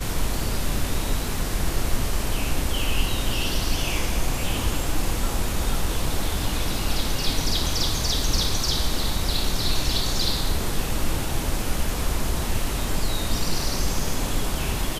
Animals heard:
Black-throated Blue Warbler, Blackburnian Warbler, Eastern Wood pewee, Ovenbird, Scarlet Tanager, Veery